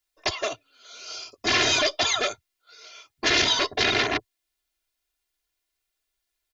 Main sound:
cough